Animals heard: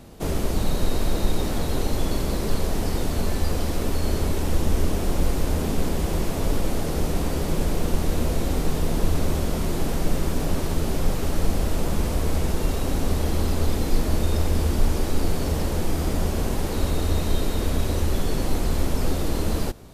Hermit Thrush, Ovenbird, Winter Wren